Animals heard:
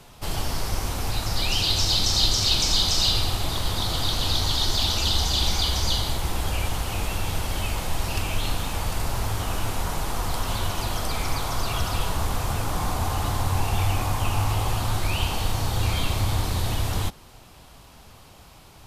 American Robin, Black-throated Blue Warbler, Great Crested Flycatcher, Ovenbird, Red-eyed Vireo